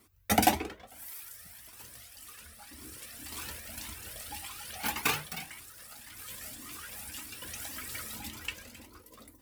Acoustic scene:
kitchen